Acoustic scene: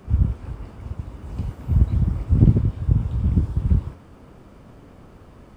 residential area